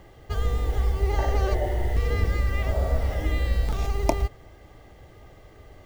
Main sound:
mosquito